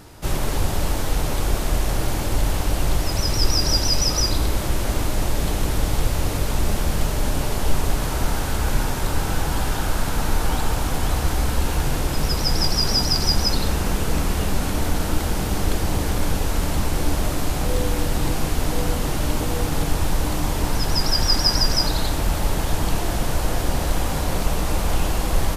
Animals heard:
Mourning Dove, Yellow-rumped Warbler